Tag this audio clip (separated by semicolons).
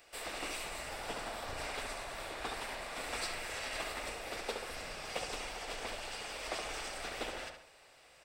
carriage; interior; railway; steam; train; wooden